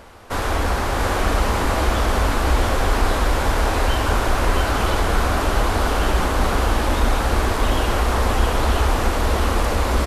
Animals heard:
Red-eyed Vireo